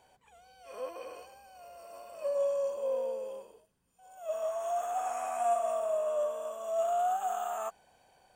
Two-tone zombie moan. No effects used. The trick is to push the back of your tongue to the wall of your throat to get the whistle/strangled effect.
horror, zombie, moan, undead, freaky, evil, sound-fx, creepy